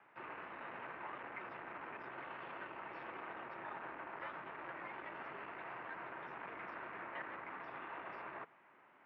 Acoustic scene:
car